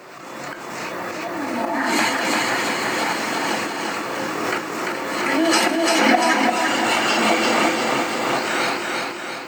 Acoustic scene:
elevator